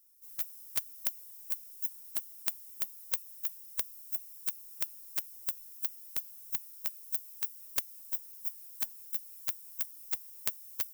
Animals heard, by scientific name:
Yersinella raymondii